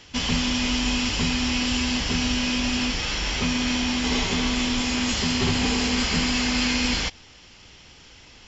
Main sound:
slide rail